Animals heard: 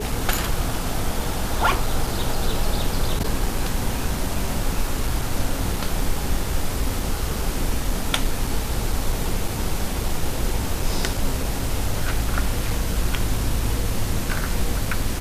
Ovenbird